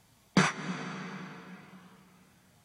Power Snare 7
A series of mighty, heavy snare hits. Works good with many electronic music subgenres.